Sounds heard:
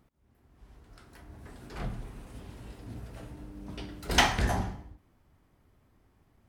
sliding door, slam, door, domestic sounds and home sounds